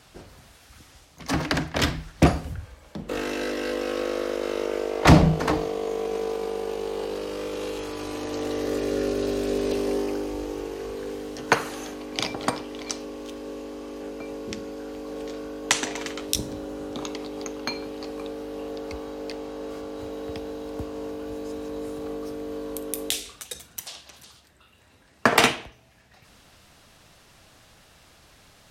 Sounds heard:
coffee machine, cutlery dishes, window open close